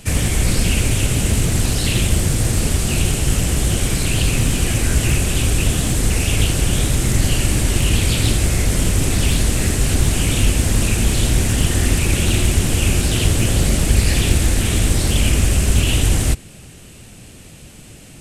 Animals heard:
Red-eyed Vireo, Wood Thrush